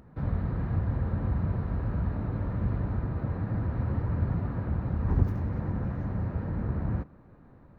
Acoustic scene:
car